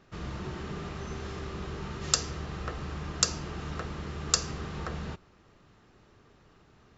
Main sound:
valve